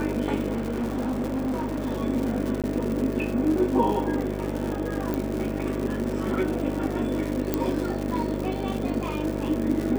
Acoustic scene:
park